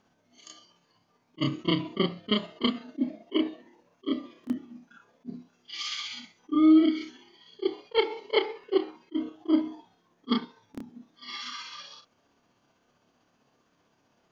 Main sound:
laughter